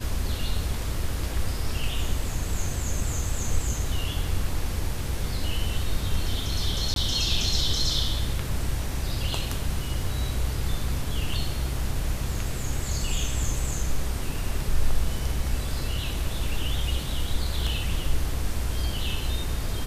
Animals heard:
Black-and-white Warbler, Hermit Thrush, Ovenbird, Purple Finch, Red-eyed Vireo